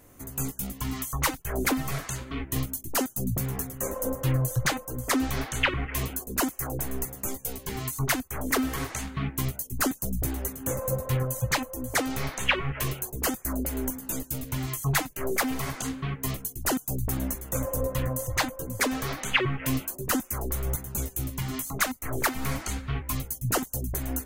Techno-DrumLoop
If you're working on their new a hit game in the style of action - this sound to you! For gaming!